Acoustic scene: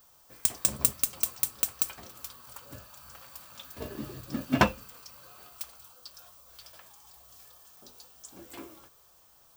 kitchen